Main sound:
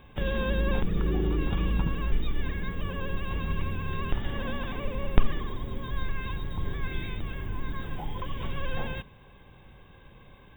mosquito